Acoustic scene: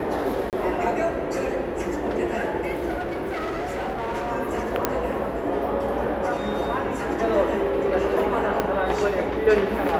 subway station